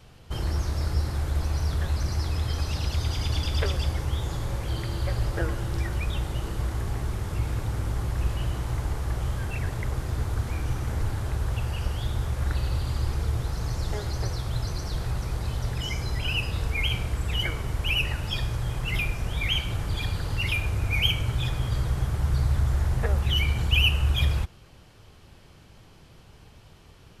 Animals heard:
American Robin, Common Yellowthroat, Eastern Towhee